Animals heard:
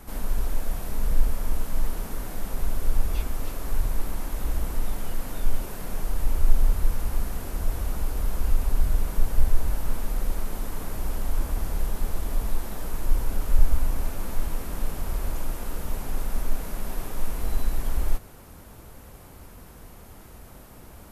Rock Wren, White-crowned Sparrow, unidentified bird